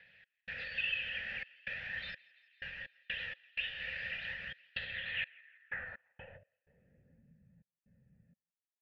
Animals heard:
Red-eyed Vireo